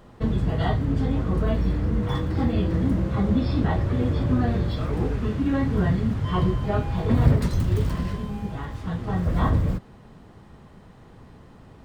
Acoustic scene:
bus